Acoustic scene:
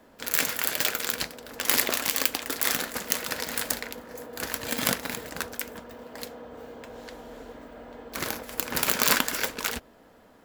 kitchen